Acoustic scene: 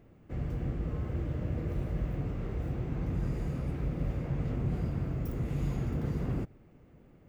subway